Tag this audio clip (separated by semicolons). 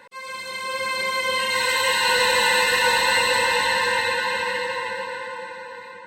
rising; nightmare; Atmosphere; evil; haunted; demon; sinister; halloween; thriller; Environment; fear; horror; Scary; Violent; Ambient; paranormal; Creepy; Eerie; Video-Game; orchestra; doom; ghost; dark; violins; Spooky